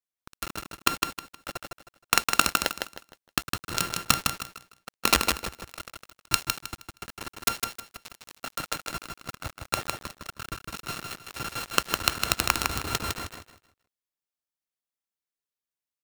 Plastic Scratching Plastic
Pieces of plastic disks scratching each other.
Recorded with a Zoom H2. Edited with Audacity.
Plaintext:
HTML: